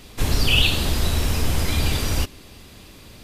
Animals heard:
Red-eyed Vireo, Rose-breasted Grosbeak, Winter Wren